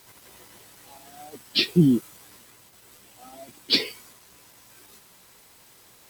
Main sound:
sneeze